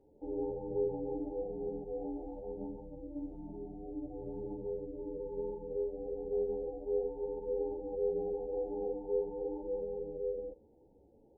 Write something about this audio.
This sample is part of the "SineDrones" sample pack. 2 minutes of pure ambient sine wave. Dense weird horror and dark atmosphere. Another variation with some slower evolving waves.